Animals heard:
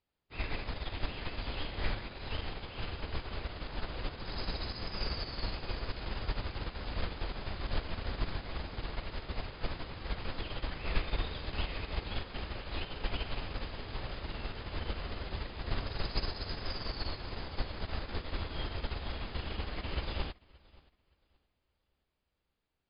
American Robin, Orange-crowned Warbler